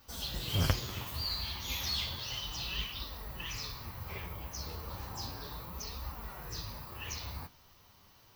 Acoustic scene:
park